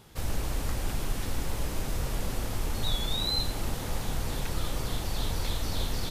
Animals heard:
Eastern Wood pewee, Ovenbird